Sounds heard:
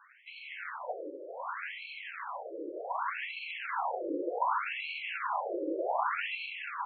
bird vocalization and bird call and bird song, bird, wild animals, animal